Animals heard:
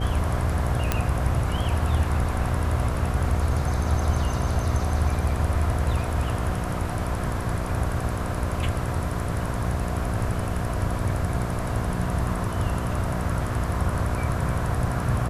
American Robin, Common Grackle, Swamp Sparrow